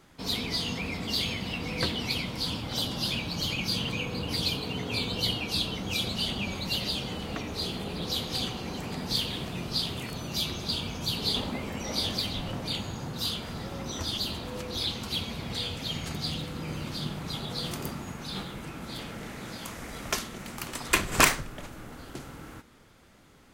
Birds From A Balcony At Sunrise In Denton Texas [032912]
This audio was recorded from my balcony in downtown Denton, Texas near the University of North Texas at 6:30AM in the morning, just after the sun had risen. All sorts of birds can be heard in the nearby trees. A car drives by in the distance, splashing through a puddle, and at the close of the recording, I walk inside, shut the door, and turn off the Sony ICD-UX512 Voice Recorder.